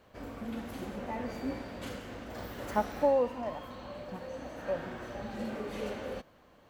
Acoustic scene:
subway station